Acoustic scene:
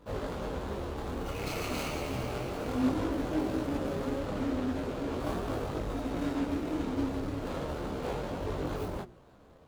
subway station